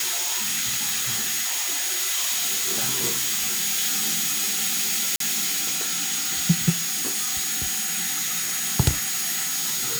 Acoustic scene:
restroom